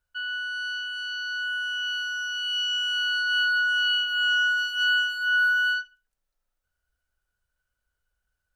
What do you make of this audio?
Part of the Good-sounds dataset of monophonic instrumental sounds.
instrument::clarinet
note::Fsharp
octave::6
midi note::78
good-sounds-id::759
Intentionally played as an example of bad-dynamics-crescendo